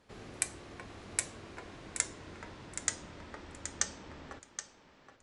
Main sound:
valve